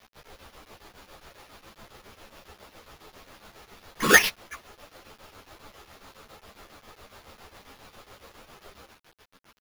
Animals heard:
American Robin